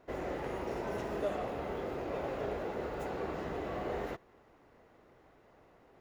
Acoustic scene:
restaurant